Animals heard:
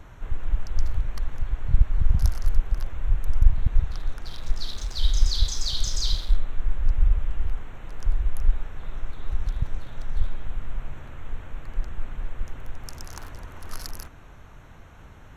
Ovenbird